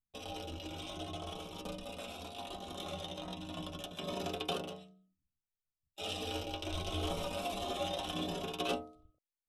MetalScrape-Piezo
Metallic scraping sound. Contact microphone recording with some EQ.
iron, metal, metallic, scrape, scraping, steel